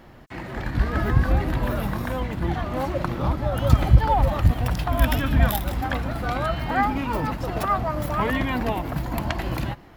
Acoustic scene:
park